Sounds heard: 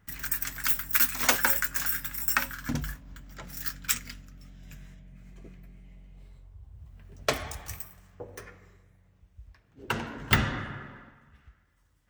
door open close, keychain